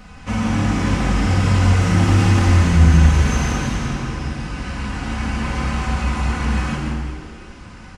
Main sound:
truck